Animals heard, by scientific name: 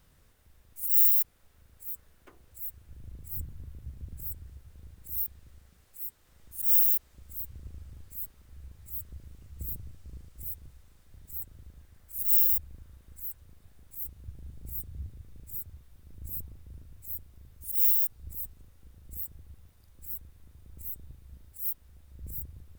Eupholidoptera forcipata